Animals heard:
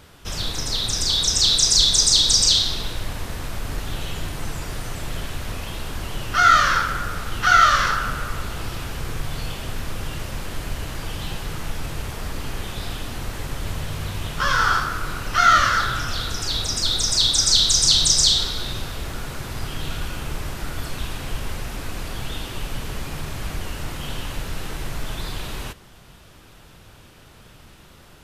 American Crow, Golden-crowned Kinglet, Ovenbird, Red-eyed Vireo